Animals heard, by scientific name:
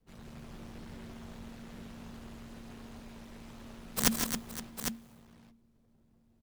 Tessellana lagrecai